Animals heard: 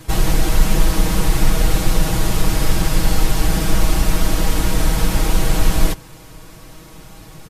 Black-throated Green Warbler